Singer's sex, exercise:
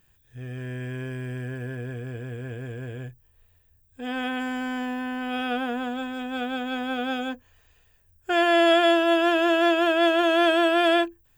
male, long tones